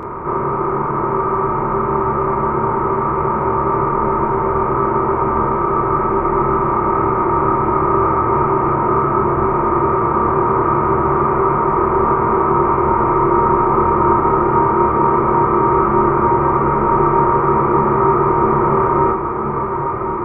Melodrone multisample 16 - Metallic Interference - G#3
This sample is part of the “Melodrone multisample 16 - Metallic Interference” sample pack. A more industrial atmosphere with slow evolution. The pack consists of 7 samples which form a multisample to load into your favorite sampler. The key of the sample is in the name of the sample. These Melodrone multisamples are long samples that can be used without using any looping. They are in fact playable melodic drones. They were created using several audio processing techniques on diverse synth sounds: pitch shifting & bending, delays, reverbs and especially convolution.
atmosphere, ambient, drone, multisample